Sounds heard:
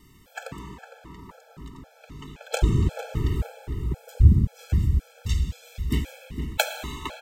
footsteps, light switch, window open close